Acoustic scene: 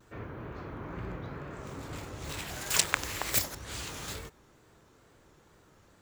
park